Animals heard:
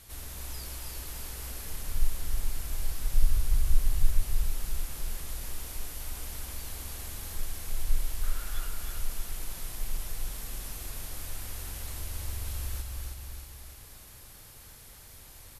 Warbling White-eye